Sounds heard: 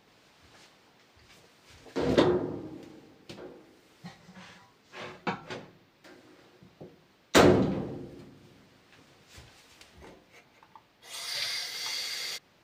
footsteps, running water, wardrobe drawer open close